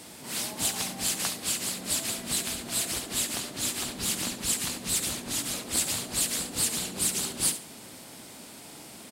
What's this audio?
Swooshy Coat CirculatorySystem Original
Sliding a hand against a puffy coat.
abstraction, FND112-ASHLIFIORINI-ABSTRACTION, syracuse